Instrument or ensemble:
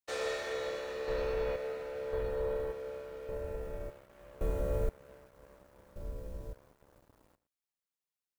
clash cymbals